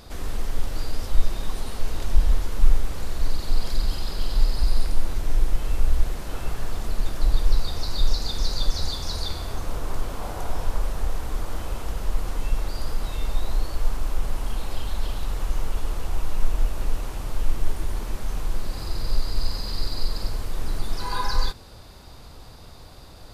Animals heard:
American Robin, Eastern Wood pewee, Golden-crowned Kinglet, Mourning Warbler, Ovenbird, Pine Warbler, Red-breasted Nuthatch